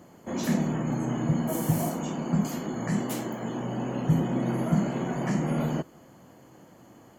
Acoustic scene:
cafe